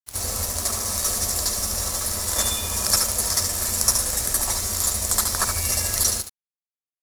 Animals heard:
Wood Thrush